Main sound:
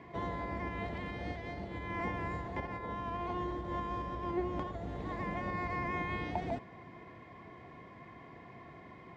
mosquito